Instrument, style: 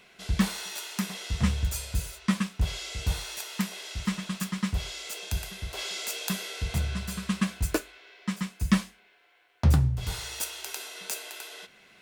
drum kit, jazz